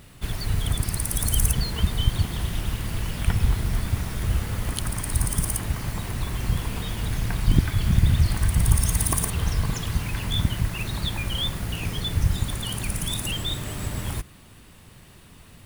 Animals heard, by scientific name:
Chrysochraon dispar